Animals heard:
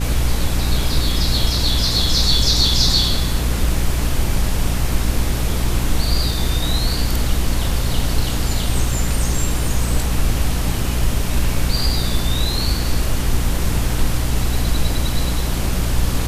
Blackburnian Warbler, Dark-eyed Junco, Eastern Wood pewee, Ovenbird